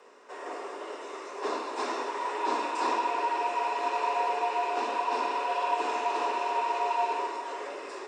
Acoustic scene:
subway station